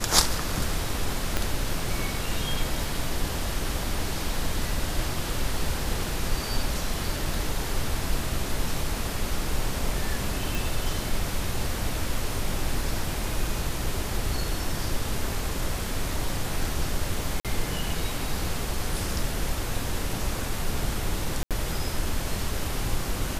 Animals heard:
Hermit Thrush